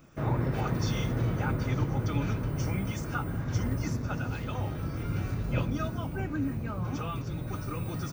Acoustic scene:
car